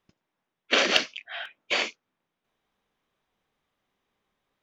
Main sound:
sniff